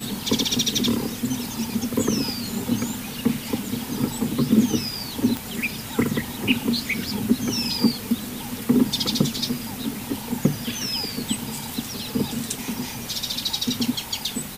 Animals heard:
Mariqua Sunbird, Rufous Chatterer